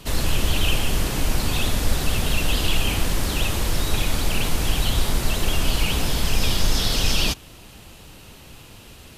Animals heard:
Ovenbird, Red-eyed Vireo